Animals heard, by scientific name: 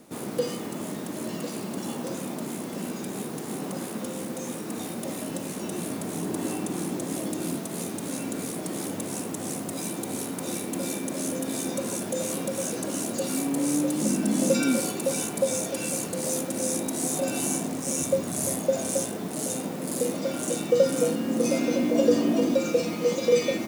Chorthippus mollis